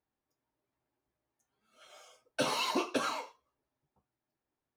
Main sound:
cough